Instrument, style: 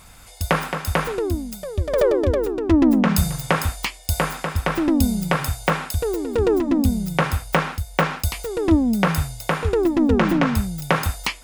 drum kit, latin